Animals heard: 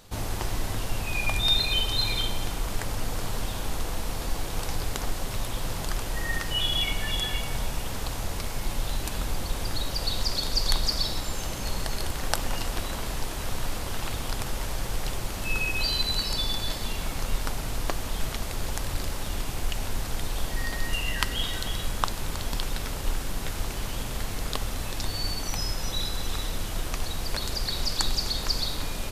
Hermit Thrush, Ovenbird